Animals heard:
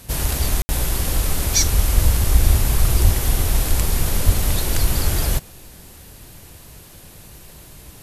Hawaii Amakihi